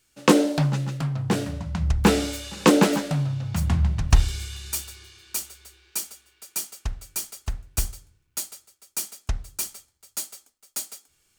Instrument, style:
drum kit, hiphop